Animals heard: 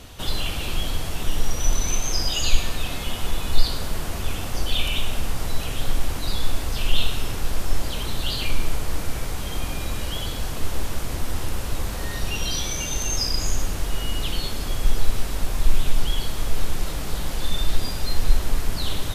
Black-throated Green Warbler, Blue-headed Vireo, Hermit Thrush, Red-eyed Vireo